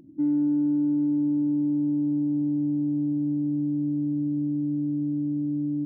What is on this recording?
Dist sng D 4th str
D (4th) string.
guitar-notes, single-notes, distorted, guitar, distorted-guitar, distortion